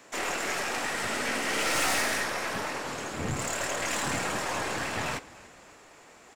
FX - vehiculos